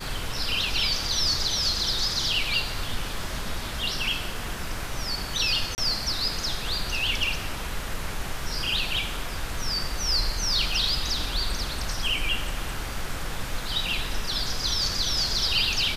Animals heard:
Louisiana Waterthrush, Ovenbird, Red-eyed Vireo